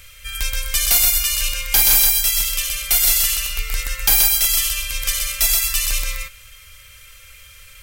broken music
This was made using pinkyfinger's piano notes, arranged into music and highly edited in lexis audio editor.
Ambiance, Broken